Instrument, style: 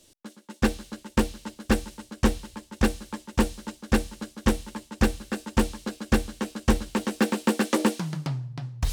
drum kit, rock